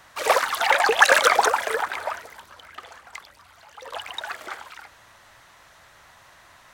Lake Waves - 2014
Recorded on 3-20-2014 with 2 NT1A mics and a Tascam DR-680 (Busman mod). Mic angle/spacing: 120°/21cm. Mics were 2 ft above water. Recorded around 2 am while things were pretty quiet. Winds were light, temps ~50°F. South-west side of lake sam rayburn in east texas. Not much to say about this one, just some nice waves, not too many boats that night, turned out descent.
Downloaded version is full quality.
Enjoy!